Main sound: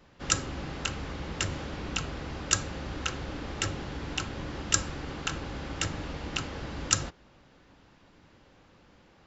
valve